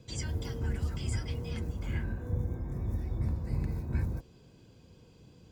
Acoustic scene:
car